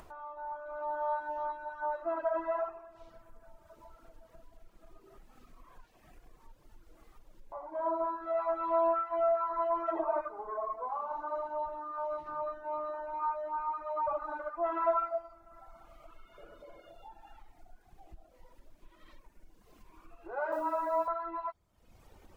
Call to prayer in Morocco. Recorded with PCM-D50